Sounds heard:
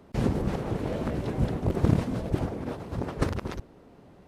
wind